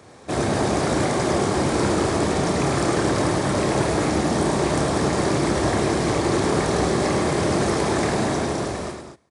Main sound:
stream or river